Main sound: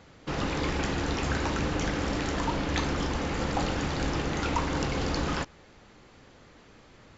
pump